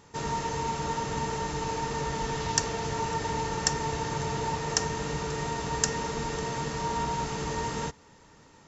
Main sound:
valve